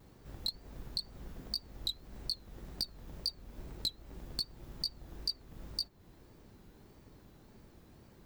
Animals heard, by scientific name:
Loxoblemmus arietulus